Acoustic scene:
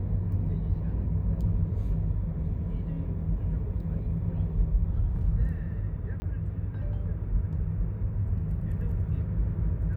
car